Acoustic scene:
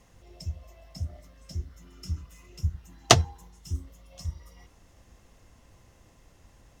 car